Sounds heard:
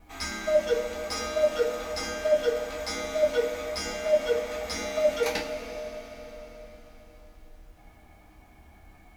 clock, mechanisms